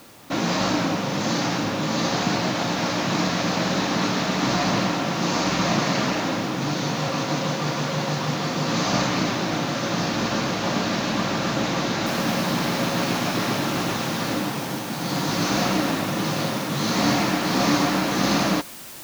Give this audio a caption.
a take from a car engine